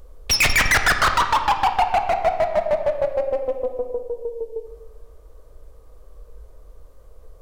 nord glitch 012
A noisy sound created with FM feedback using a Nord Modular synth. It is quite loud. Be nice to your ears.
fade, nord, noise